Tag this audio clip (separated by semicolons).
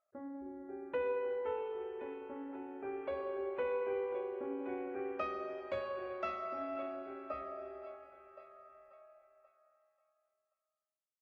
phrase; piano; reverb